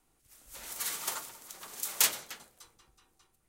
Roll of thick guage wire lifted and then dropped in dried grass, dried grass crunches, wire hits metal sheet.